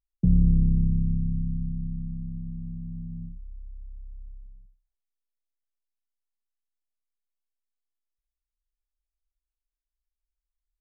Some self-made 808s using various synthesizers.
808, distorted, fat, heavy, long, trap